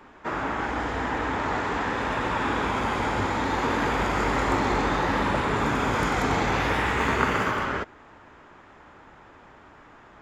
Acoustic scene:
street